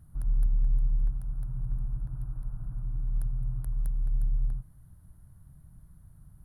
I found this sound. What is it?
Bass shape made with a 3 OSC.
Fx filters: Echo, reverb.
"Crisp" effects are my current ASIO bugs with gives a special effect.